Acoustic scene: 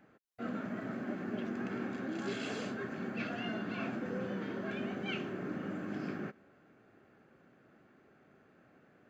residential area